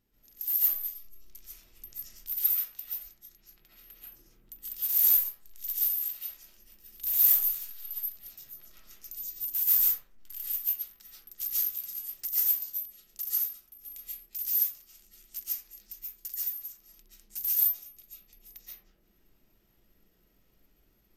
audio corrente bianca.R
barulho de correntes em tempo continuo.
chain noise in continuous time
a, chain, correntes, oites, terrestrial